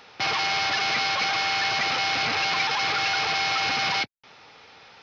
Another digital noise sample produced with Mr Alias2 VST.This makes use of the filter capabilities, the LFO sine wave and also ring modulation between the two main oscillators.The LFO sine wave creates an interesting set of background digital "pings".All in all, to me it sounds like the sound a large alien computer aboard a UFO should make.